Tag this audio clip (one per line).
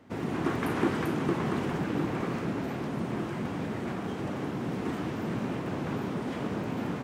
door
storm
shake
rattle
wind
gate
gust
wood
barn
country